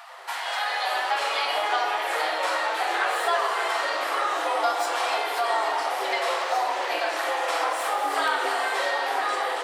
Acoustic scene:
cafe